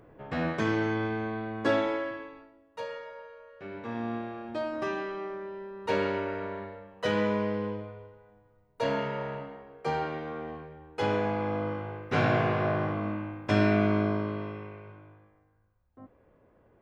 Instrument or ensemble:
solo piano